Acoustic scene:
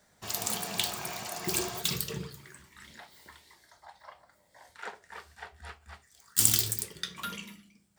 restroom